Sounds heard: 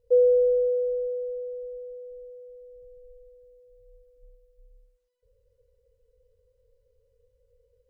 keyboard (musical), musical instrument, music